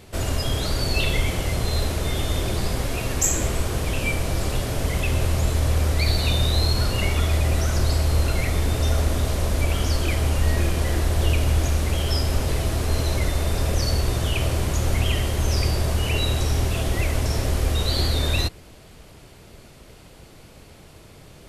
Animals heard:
Black-capped Chickadee, Eastern Wood-Pewee, Gray Catbird, Northern Cardinal